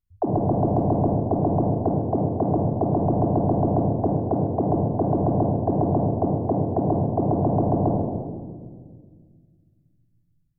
Relatively high-pitched kick drums in a dense pattern.